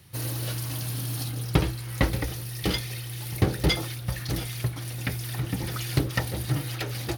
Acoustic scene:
kitchen